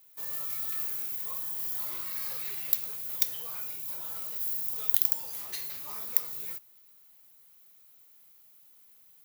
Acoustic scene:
restaurant